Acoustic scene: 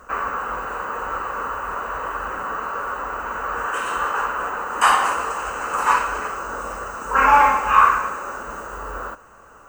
elevator